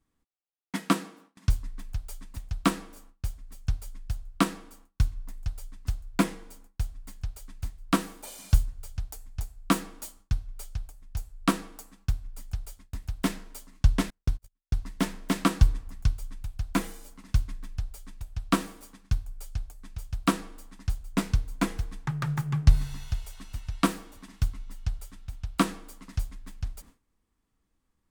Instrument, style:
drum kit, rock